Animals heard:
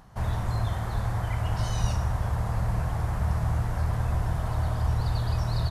Common Yellowthroat, Gray Catbird